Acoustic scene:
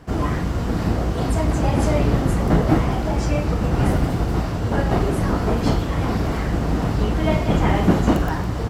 subway